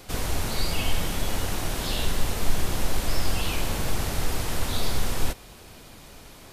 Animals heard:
Red-eyed Vireo